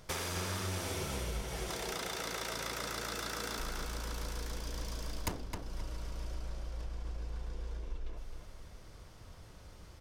sons cotxe motor fora 2011-10-19
car, field-recording, sound